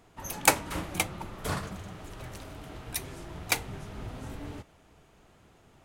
Tram indoor
indoor, rail, transport, travel